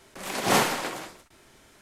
Aggressive Clatter 01
Aggressive debris being tossed and clattering (1).
junk, idiom, crash, impact, rattle, garbage, shuffling, debris, clatter